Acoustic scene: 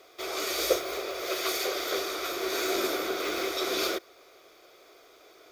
bus